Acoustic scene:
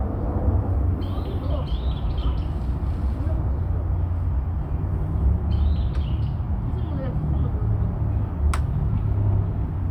park